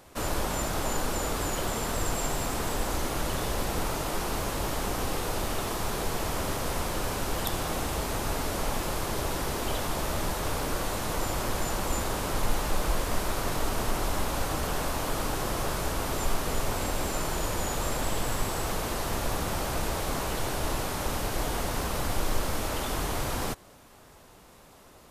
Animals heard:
Golden-crowned Kinglet, Western Tanager